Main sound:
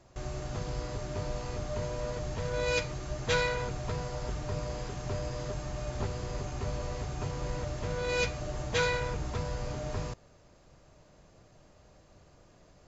slide rail